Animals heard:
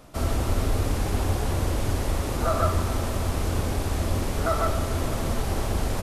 Canada Goose